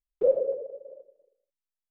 Submarine Echo 1
A one-shot FX that sounds like a submarine siren submerged underwater. I believe I made this thing using old plugins from Cycle '74.
water, submerged, echo